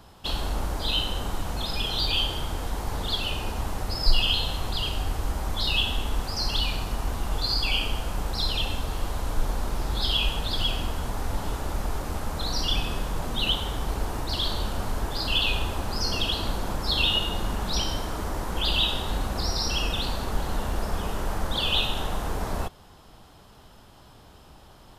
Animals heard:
Red-eyed Vireo